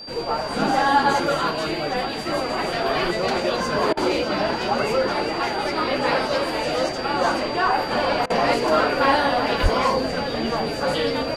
crowd int medium dense active fun McGill students cafeteria eating area Montreal, Canada
active, cafeteria, Canada, crowd, dense, fun, int, McGill, medium, Montreal, students